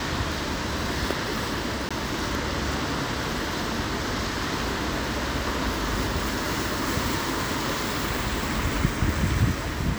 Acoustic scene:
street